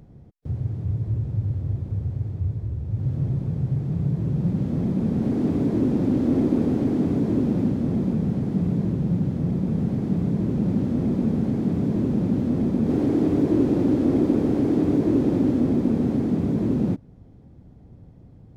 wind synth high altitude drone bird flying
drone, synth, wind, altitude, high, flying, bird